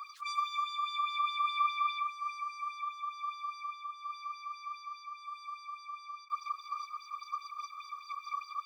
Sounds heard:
wind instrument and woodwind instrument, musical instrument, music